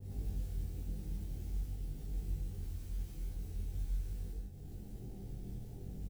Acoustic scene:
car